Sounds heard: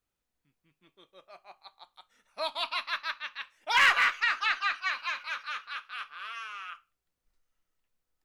laughter, human voice